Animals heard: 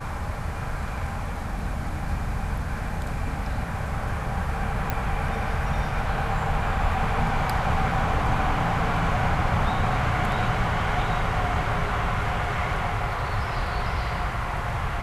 Common Yellowthroat, Eastern Towhee, Song Sparrow